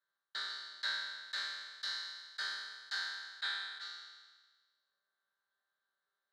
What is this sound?
Hammering Metal
Hammer hitting metal.
industrial, metal, noise, welding